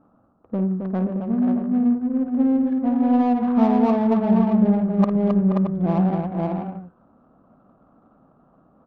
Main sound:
sigh